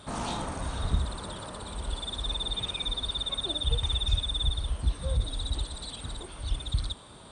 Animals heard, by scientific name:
Teleogryllus commodus